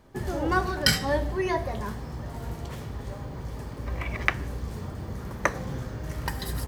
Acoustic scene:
restaurant